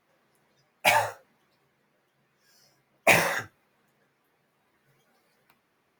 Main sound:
cough